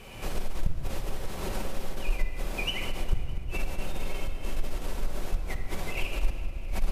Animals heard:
American Robin, Wood Thrush